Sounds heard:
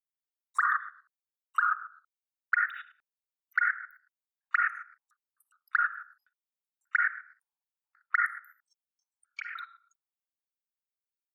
drip, liquid